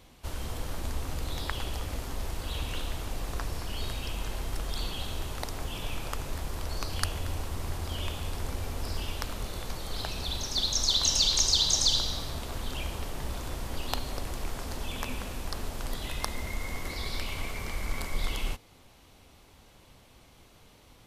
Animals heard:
Ovenbird, Pileated Woodpecker, Red-eyed Vireo